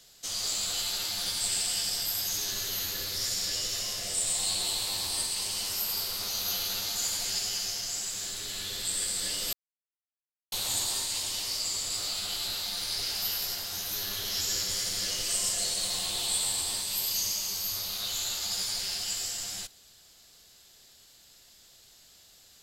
cine background3
made with vst instruments
mood, music, trailer, scary, movie, drone, suspense, film, space, thrill, atmosphere, pad, hollywood, horror, ambient, background-sound, drama, background, cinematic, dramatic, dark, thiller, sci-fi, ambience, deep, soundscape, spooky